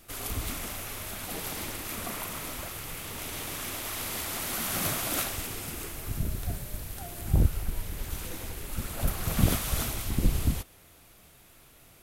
Evening beach sounds
7 minutes of beach sounds in Oroklini, an area of the city Larnaca in Cyprus.
The recording took place on the 23rd of June 2020 at about 9 o'clock in the evening.
Unfortunately, there was some wind around, but I hope it's not disturbing to the ears.
Recorded with a nokia 6.1 smart phone.
sea, Cyprus, Mediterranean, evening, Larnaca, field-recording, waves, Oroklini, beach